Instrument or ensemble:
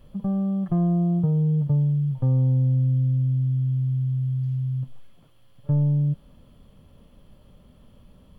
electric guitar